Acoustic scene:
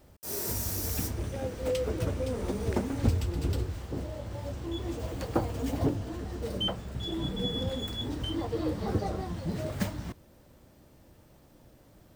bus